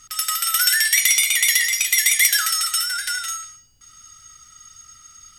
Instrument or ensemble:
flexatone